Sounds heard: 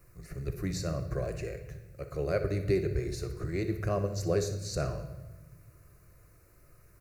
human voice